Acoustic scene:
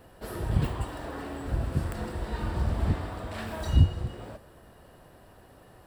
crowded indoor